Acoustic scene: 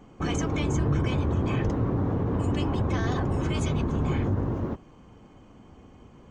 car